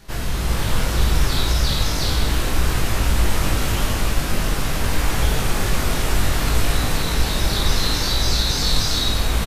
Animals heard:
Ovenbird